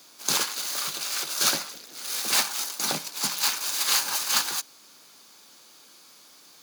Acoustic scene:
kitchen